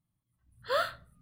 surprised "oh"
some girl shocked. i made the voice and recording